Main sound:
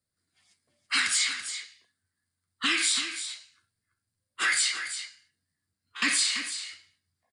sneeze